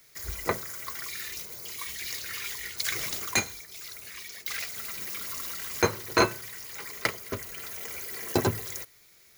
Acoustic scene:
kitchen